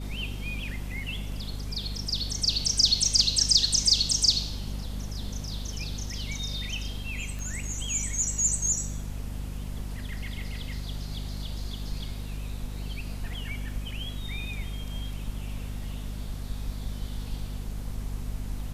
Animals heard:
American Robin, Black-and-white Warbler, Black-capped Chickadee, Black-throated Blue Warbler, Ovenbird, Rose-breasted Grosbeak, Scarlet Tanager, Wood Thrush